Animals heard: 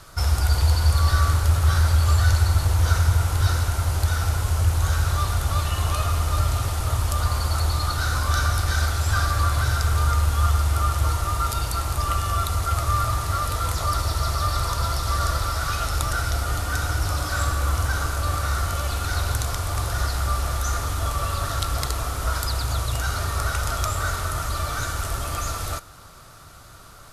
American Crow, American Goldfinch, Canada Goose, Red-winged Blackbird, Swamp Sparrow, Yellow-rumped Warbler